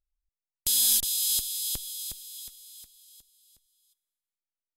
I used FL Studio 11 to create this effect, I filter the sound with Gross Beat plugins.
fxs, future, digital, lo-fi, sound-effect, computer, electric, robotic, sound-design, fx, freaky